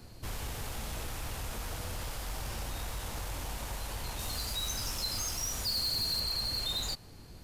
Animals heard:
Winter Wren